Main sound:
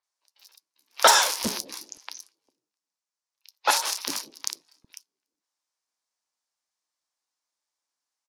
cough